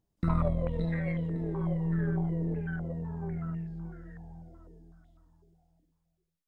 fade down echo psycedelic e
A low e played on zynaddsubfx. Psychedelic space fx in stereo.